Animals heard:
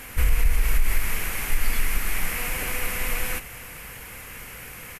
Hawaii Amakihi